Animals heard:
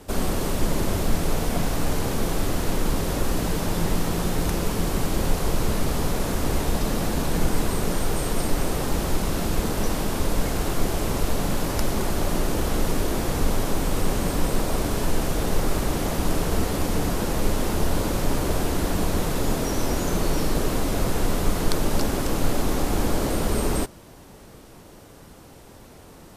Blackpoll Warbler, Brown Creeper